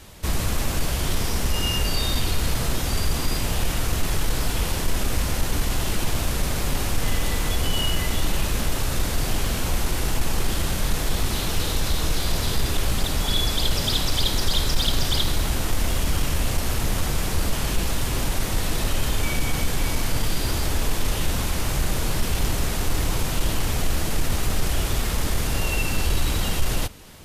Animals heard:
Black-throated Green Warbler, Hermit Thrush, Ovenbird